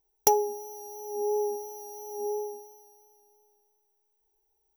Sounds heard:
keyboard (musical), musical instrument, music